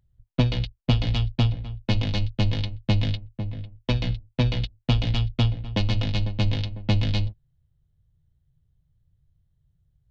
bass f e dd 120bpm delay-02
effect, synth, loop, dub-step, electronic, bass, dance, rave, electro, techno, compressed, trance, house, distorted, club, fx